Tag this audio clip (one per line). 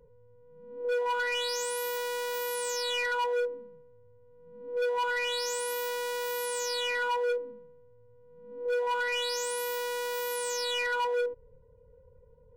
annoying
bee
buzz
fly
oscillating